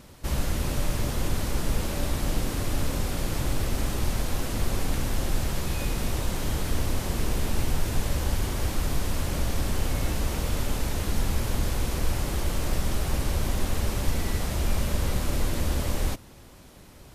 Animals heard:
Hermit Thrush